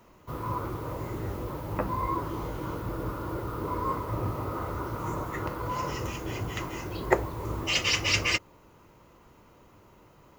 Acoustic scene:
park